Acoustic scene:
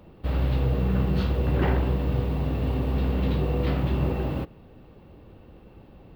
elevator